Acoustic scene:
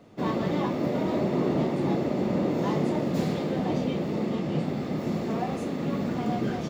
subway